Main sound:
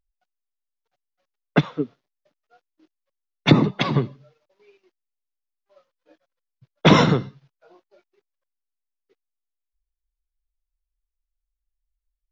cough